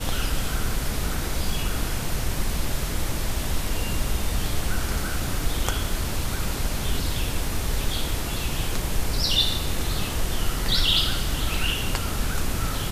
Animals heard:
American Crow, Great Crested Flycatcher, Hermit Thrush, Red-eyed Vireo